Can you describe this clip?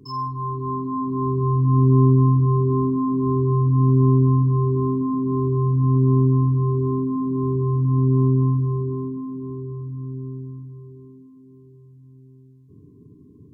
A high pitched chime sound that slowly fades out. Recorded with Ableton Live.
ambient, ring, chime, ding